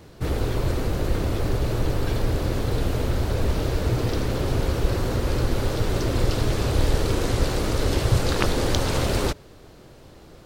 Wind in Pines with Snow and ice Falling from Trees Figuried
breeze, ice, pine, pines, snow, Trees, wind, windy